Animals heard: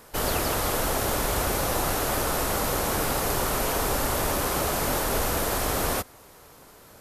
White-crowned Sparrow